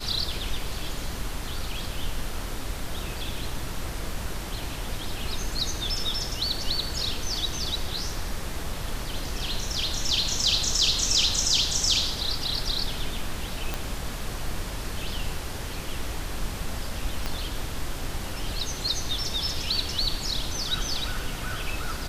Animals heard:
American Crow, Indigo Bunting, Mourning Warbler, Ovenbird, Red-eyed Vireo